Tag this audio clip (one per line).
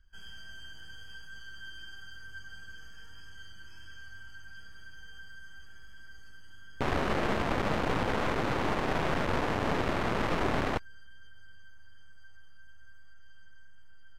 experimental
space
drone
ambient
evolving
multisample
soundscape